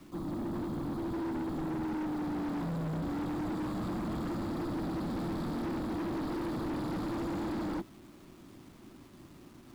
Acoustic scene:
street